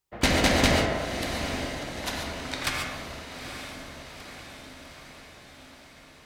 AR-15 - firing and reload sequence with reverb
Audacity 3.2 now has realtime VST effects! I decided to mess around with some Calf Studio effects and made this AR-15 firing and reloading sequence.
Sound Effects by One Shot
Or:
Additional Sound Effects by One Shot
firing, gun, military, reload, rifle, shoot, shooting, shot, weapon